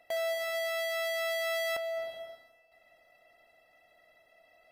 K5005 multisample 01 Sawscape E4
This sample is part of the "K5005 multisample 01 Sawscape" sample pack.
It is a multisample to import into your favorite sampler. It is a patch
based on saw waves with some reverb
on it and can be used as short pad sound unless you loop it of course.
In the sample pack there are 16 samples evenly spread across 5 octaves
(C1 till C6). The note in the sample name (C, E or G#) does indicate
the pitch of the sound. The sound was created with the K5005 ensemble
from the user library of Reaktor. After that normalizing and fades were applied within Cubase SX.
pad, multisample, saw, reaktor